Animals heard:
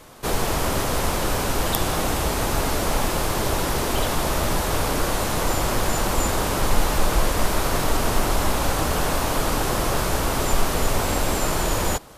Golden-crowned Kinglet, Western Tanager